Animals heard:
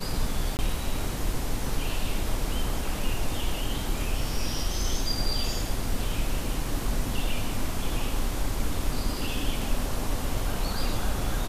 Black-throated Green Warbler, Eastern Wood pewee, Red-eyed Vireo, Scarlet Tanager